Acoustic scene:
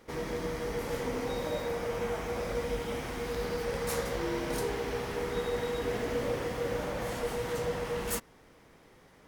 subway station